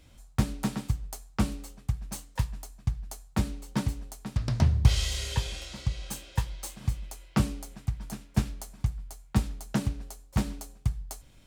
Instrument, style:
drum kit, dance